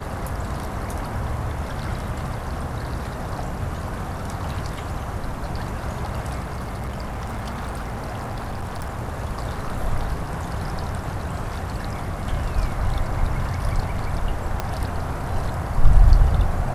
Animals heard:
Northern Cardinal